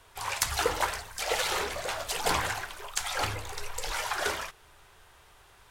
11 Swimming - Slow 02
Slow, Hands, Sport, Swimming, Pansk, CZ, Panska, Czech